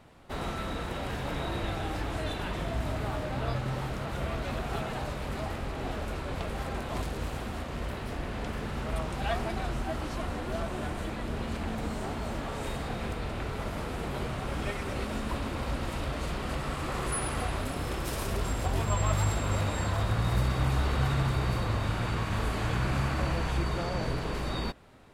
Recorded in the middle of Piccadilly Circus, London. Waves of heavy traffic passing, people passing, chattering in different languages
chatter, Piccadilly, chatting, chat, people, traffic